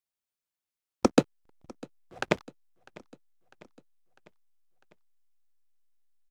Opening Case
Opening a gun box.
Recorded with a Samson M10 Microphone through a MobilePre USB Preamp|audio interface, by M-AUDIO.
box, case, gun